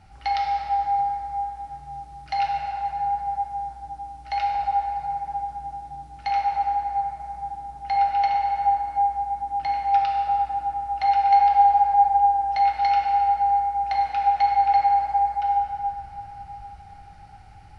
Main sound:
hammer